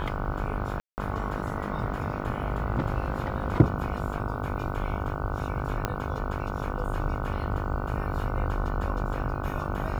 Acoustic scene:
car